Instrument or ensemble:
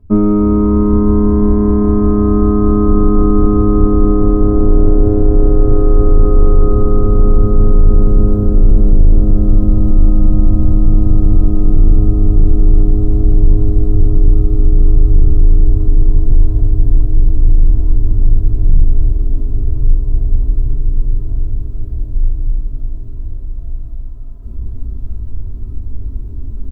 grand piano